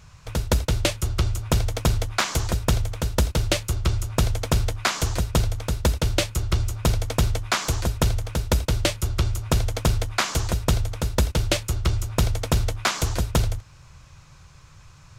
dl 90bpm
loop 90 pbm
drum, 90, loop, bpm